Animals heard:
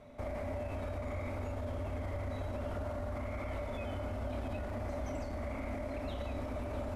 American Robin, Gray Catbird